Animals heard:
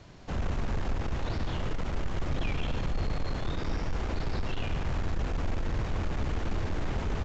Black-throated Green Warbler, Red-eyed Vireo